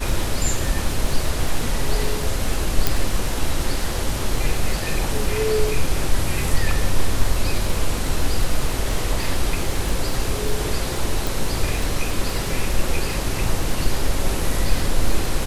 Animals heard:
White-tipped Dove